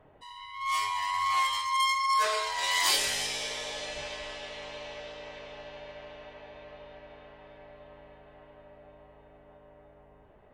ride 22" squeak with drum stick
This sound is generated by holding the drum stick as a pencil and "writing" on a 22" zildjian ride cymbal, I love it.
flat, hi, squeak, rechinar, creak, terror, rechinido, squeaking, squeaky, sharp